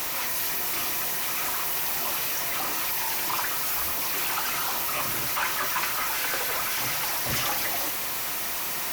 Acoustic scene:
kitchen